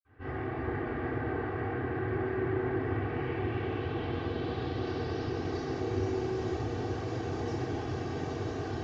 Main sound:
pump